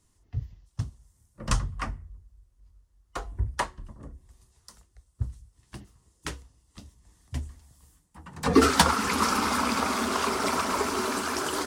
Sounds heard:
door open close, footsteps, toilet flushing